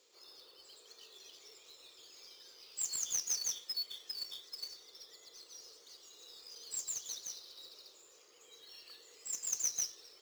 Spring Sound Safari 19/04/2022
This is a sound safari of birds heard during a short walk. The recordings are in the same sequence as encountered. The main birds that can be heard are (with approximate times):
00:00 Blackbird (can also hear blue tit and wood pigeon in the background)
01:27 Blue tit (with great tit and wood pigeon in the background)
02:08 Blue tit and great tit (a pheasant can be heard in this section)
03:16 Great tit, blue tit and blackbird (with crow and song thrush in the background)
04:26 Blackbird (with great tit and chiffchaff in the background)
07:30 Nightingale
The birds were mostly in trees and bushes along the route.
This was recorded with a parabolic microphone and a Zoom F6.
This was a noisy environment on a normal work day. Some reduction in noise has been achieved by applying a high pass filter, though not for the nightingale as this was a good volume and the background noise did not intrude.
birds, nature, field-recording, spring, birdsong, sound-safari